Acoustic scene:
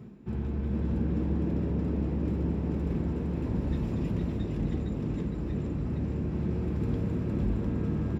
car